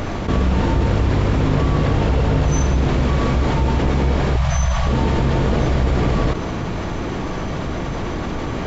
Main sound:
fan